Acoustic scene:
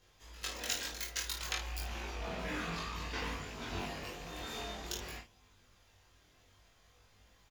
restaurant